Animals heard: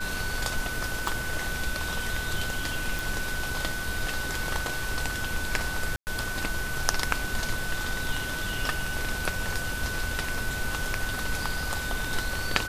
Eastern Wood pewee, Veery